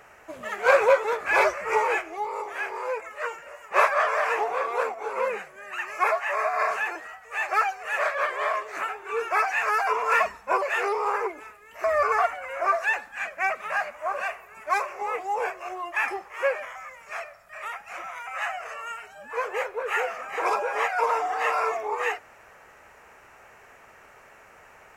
Koirat, vetokoirat, haukkuvat ja ulisevat / Dogs, sled dogs, barking and howling, Siberian Husky
Siperianhusky, lauma koiria haukkuu ja ulisee ennen lähtöä, ulvoo ulkona.
Paikka/Place: Suomi / Finland / Espoo, Hanasaari
Aika/Date: 28.02.1987
Dog, Winter, Animals, Tehosteet, Suomi, Field-Recording, Koira, Yleisradio, Talvi, Finnish-Broadcasting-Company, Soundfx, Sled-dog, Finland, Yle, Vetokoira